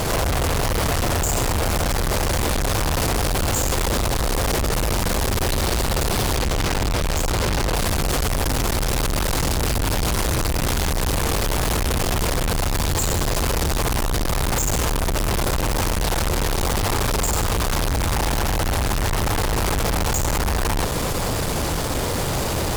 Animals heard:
unidentified bird